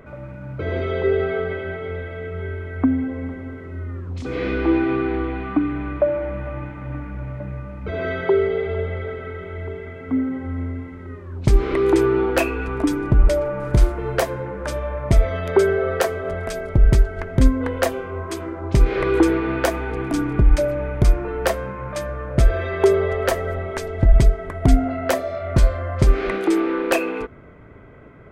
chill background music for something.